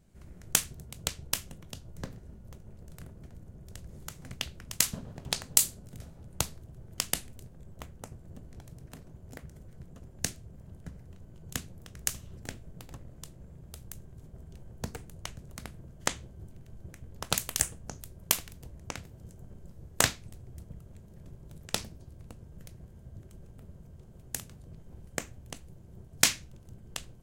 Another recording of our fireplace. AT3031 microphones into FR-2LE (Oade) recorder.
field-recording, fire, fireplace, flames